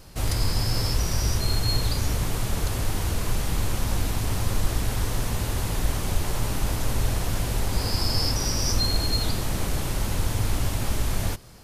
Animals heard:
Black-throated Green Warbler